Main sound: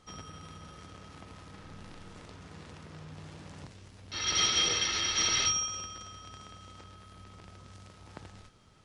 doorbell